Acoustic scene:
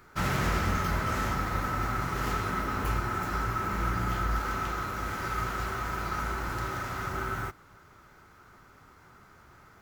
restroom